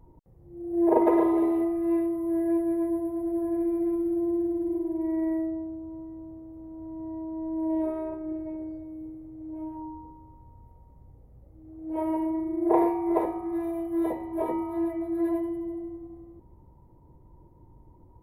Spinning an antique propeller while exploring an architectural salvage shop. It makes a beautiful droning sound.